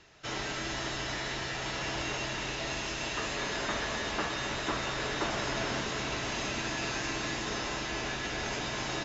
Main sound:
fan